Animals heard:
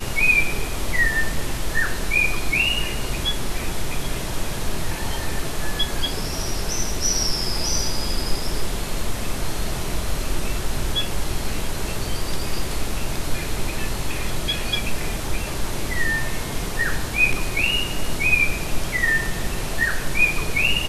Tropical Kingbird, Yellow-backed Oriole